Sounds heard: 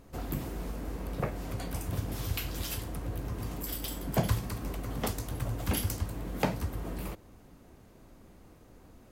footsteps, keyboard typing, keychain